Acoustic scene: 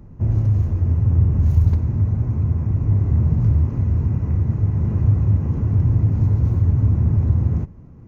car